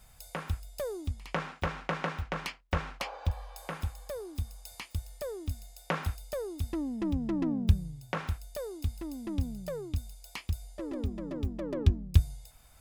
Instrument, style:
drum kit, afrocuban